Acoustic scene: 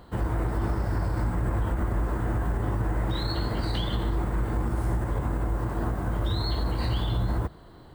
park